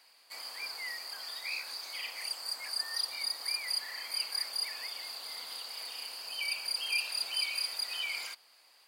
Ambience Nature Crickets Birds STE 013
Nature recording in the "a Chamont-sur-Loire" garden (France). It's rec in the day time. Contains birds, crickets and general ambiance. I hope you will find it useful for you're own projects. Cheers!!
birds, crickets, nature-sound